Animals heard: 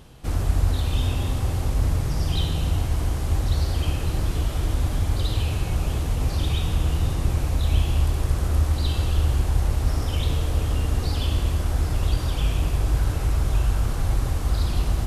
Red-eyed Vireo